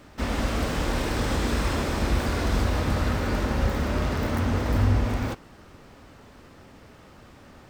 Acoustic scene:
street